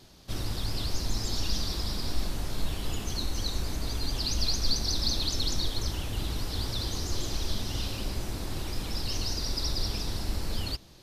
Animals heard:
Chestnut-sided Warbler, Indigo Bunting, Ovenbird, Red-eyed Vireo